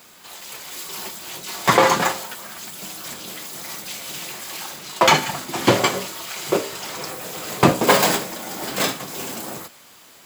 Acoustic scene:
kitchen